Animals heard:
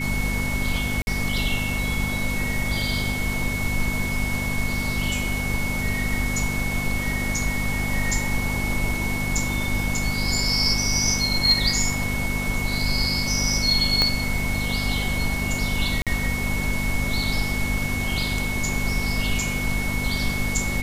Black-throated Green Warbler, Blue Jay, Hermit Thrush, Red-eyed Vireo